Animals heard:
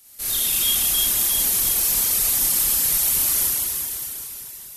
Hawaii Amakihi, House Finch